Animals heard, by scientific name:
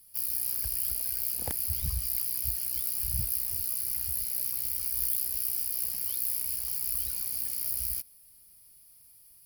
Gampsocleis glabra